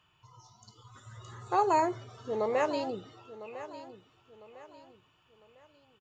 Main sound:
laughter